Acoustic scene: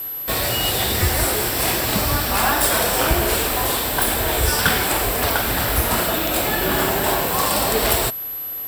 crowded indoor